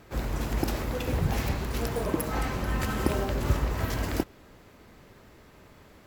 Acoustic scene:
subway station